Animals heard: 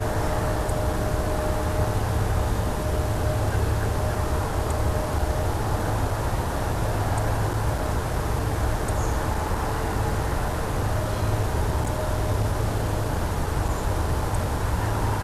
American Robin